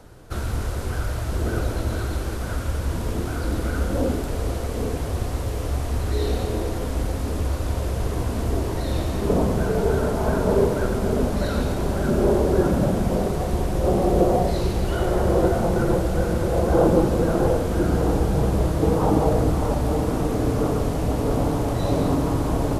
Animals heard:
American Crow, Northern Flicker